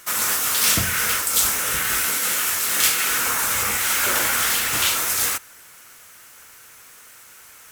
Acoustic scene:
restroom